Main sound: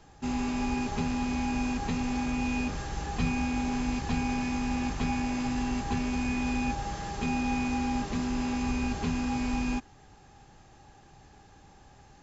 slide rail